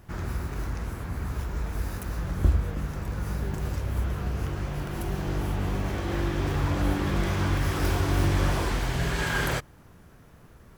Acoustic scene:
street